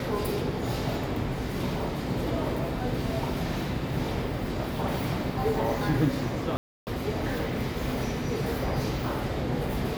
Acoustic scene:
subway station